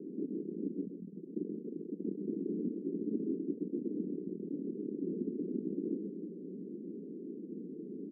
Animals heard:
American Pipit